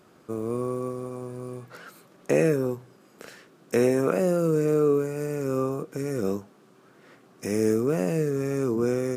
Brazilian Dream
Recorded on October 14, 2014. I had a dream that I was in a huge stadium in Brazil and a band with three women were singing on stage - and this is the chorus from the song, which I recorded in my voice on my iPhone as soon as I woke up.